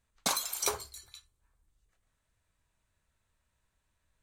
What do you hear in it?
Bottle Smash FF187
1 medium pitch bottle smash, hammer, tinkling, extended
Medium-Pitch, Bottle-Breaking, Bottle-Crash